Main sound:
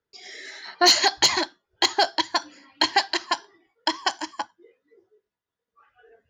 cough